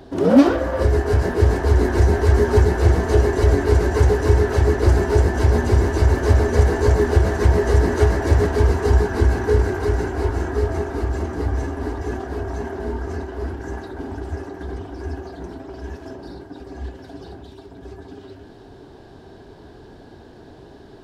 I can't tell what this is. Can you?
On and of air hammer ntg 3
Turning on and of an air hammer getting some cool mechanical sounds.